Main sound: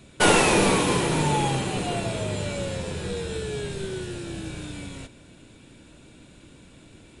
vacuum cleaner